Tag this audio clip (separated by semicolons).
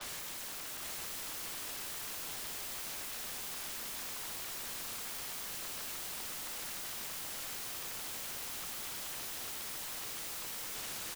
extreme; click; geiger; high; counter; geiger-counter; radiation; very-high